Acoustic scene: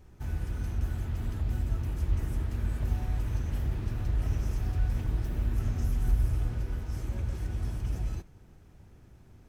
car